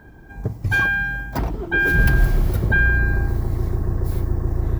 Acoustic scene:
car